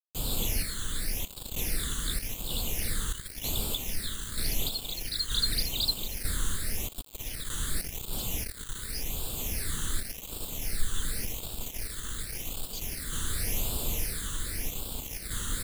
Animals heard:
Eurasian Skylark, Hawaii Amakihi